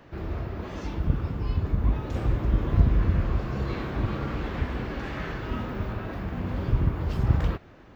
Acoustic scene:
residential area